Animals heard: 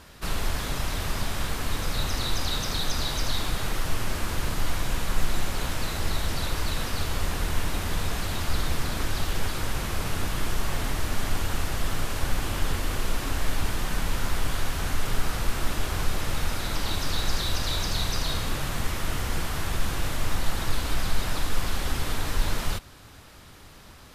Ovenbird